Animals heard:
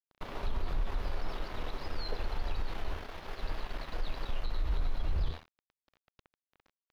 Eurasian Skylark